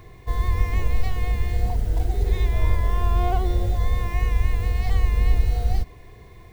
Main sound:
mosquito